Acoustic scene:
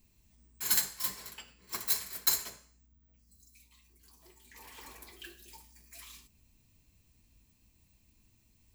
kitchen